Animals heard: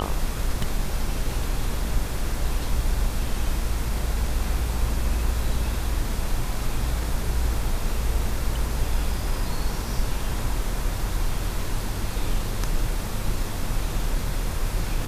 Black-throated Green Warbler, Red-eyed Vireo